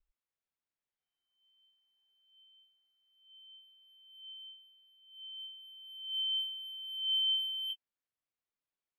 Ear Ringing (After explosion)
Created using Logic Pro. Ear Ringing sound effect similar to that when there's an explosion.
ear, insanity, ringing, simulated